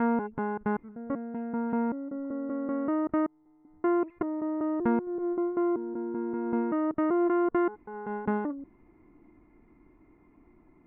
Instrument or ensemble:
acoustic guitar